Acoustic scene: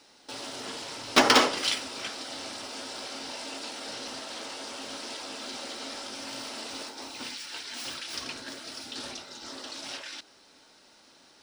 kitchen